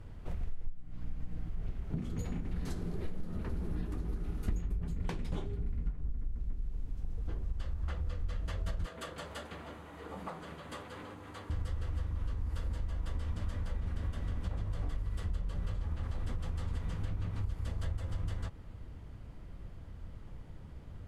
Going down from 5th to ground in an elevator.
Recorded with a Zoom H4N, edited with Audacity under Ubuntu Debian Gnu Linux.